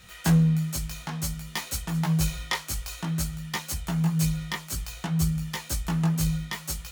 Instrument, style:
drum kit, afrocuban